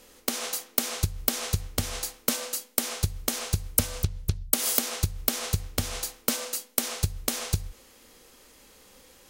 Raw Power 006
Produced for music as main beat.
drum, industrial, loops, raw, rock